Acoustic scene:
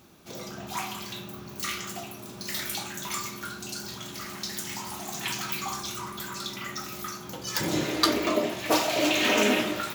restroom